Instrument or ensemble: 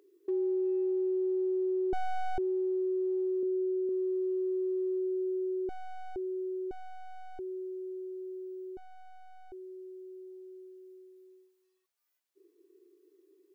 hand chimes